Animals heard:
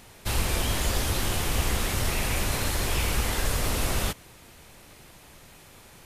Cassin's Vireo, Orange-crowned Warbler